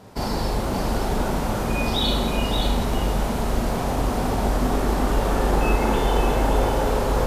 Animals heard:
American Crow, Blue-headed Vireo, Hermit Thrush, Yellow-rumped Warbler